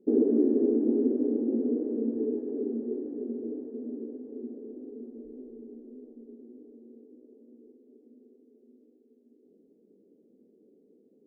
Sireny Thing
effect, sound